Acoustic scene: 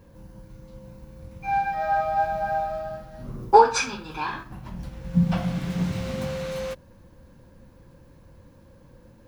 elevator